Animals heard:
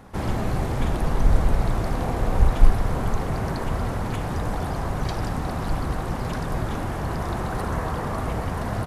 Common Grackle